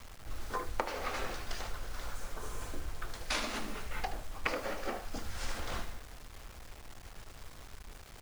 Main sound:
sheep or goat bleat